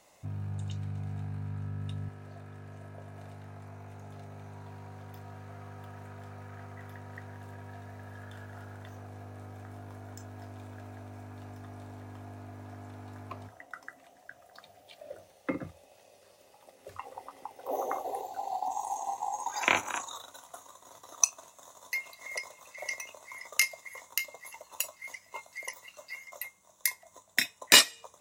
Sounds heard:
coffee machine, cutlery dishes